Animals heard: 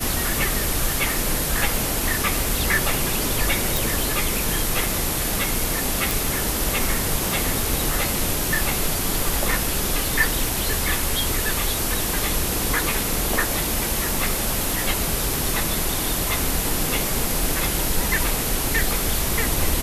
Erckel's Francolin